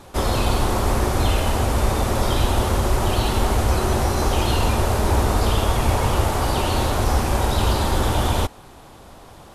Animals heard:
Red-eyed Vireo